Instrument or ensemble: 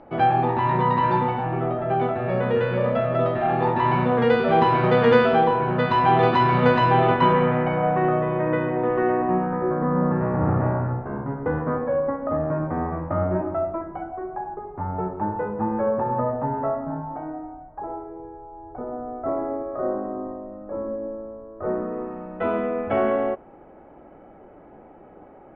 solo piano